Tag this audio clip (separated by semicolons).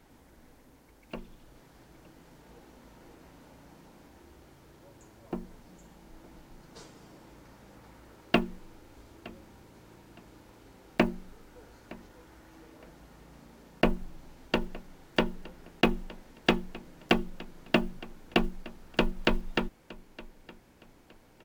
general-noise; donana; ambience; marshes; background-sound; white-noise; summer; south-spain; nature; field-recording; birds; ambient; forest; atmo; atmos; soundscape; bird; frogs; insects; background; atmosphere; birdsong; ambiance; spring; crickets; night